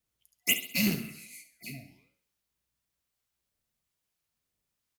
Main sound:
throat clearing